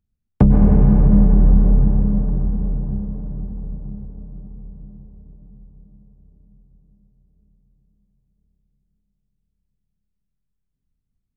A reverb for background effects in videos and music.
creepy, dong, haunted, spooky